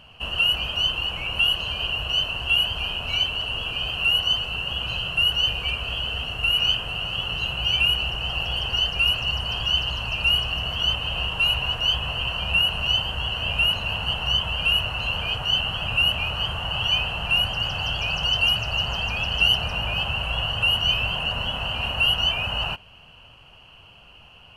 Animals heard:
Swamp Sparrow